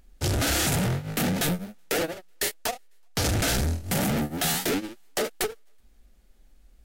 MOV.Beat 1
Computer beat created by Reason and edited in Logic 6 with a noise distortion and pitch modifier